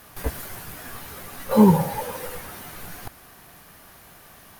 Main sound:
sigh